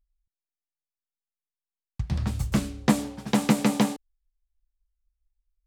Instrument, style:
drum kit, funk